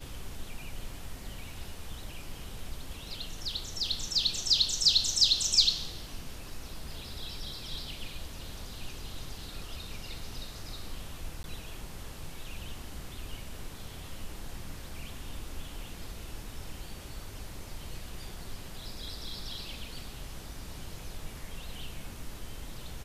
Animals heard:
Mourning Warbler, Ovenbird, Red-eyed Vireo